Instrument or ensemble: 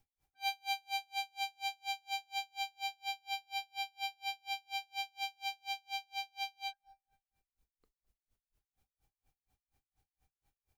accordion